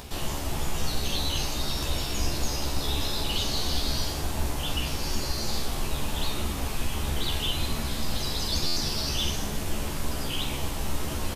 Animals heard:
Black-throated Blue Warbler, Chestnut-sided Warbler, Eastern Wood pewee, Indigo Bunting, Red-eyed Vireo